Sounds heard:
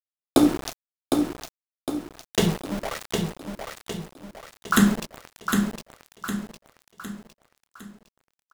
splash and splatter, liquid